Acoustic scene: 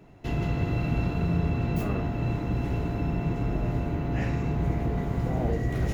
subway